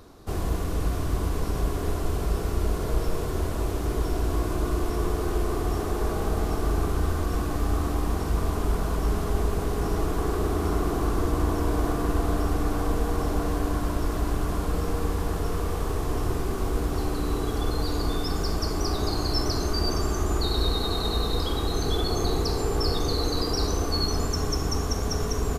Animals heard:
Red Squirrel, Winter Wren